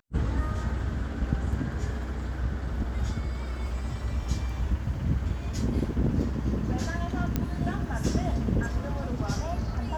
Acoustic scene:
street